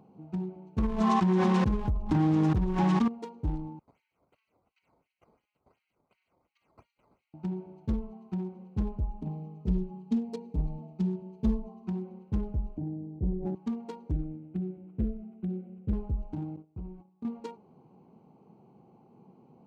Enjoy and feedback is appreciated!
Created on Fl Studio > Nexus, Gladiator, with a simple kick and a delay.